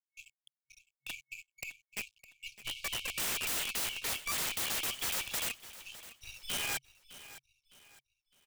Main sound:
laughter